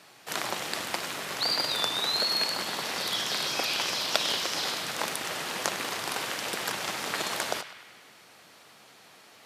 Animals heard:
Eastern Wood pewee, Ovenbird